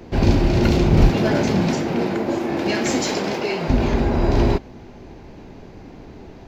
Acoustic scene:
bus